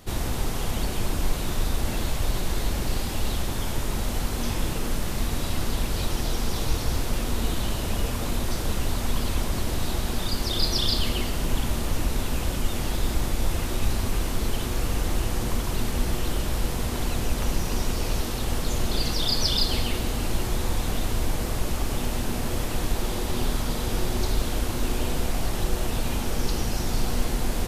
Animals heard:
Chestnut-sided Warbler, Mourning Warbler, Ovenbird, Red-eyed Vireo